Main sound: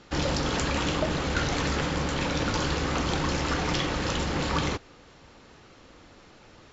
pump